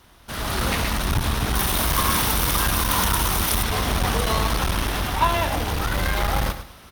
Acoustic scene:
park